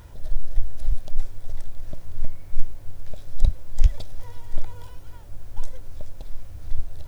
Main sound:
mosquito